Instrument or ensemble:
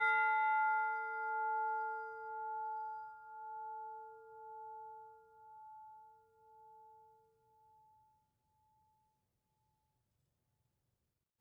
tubular bells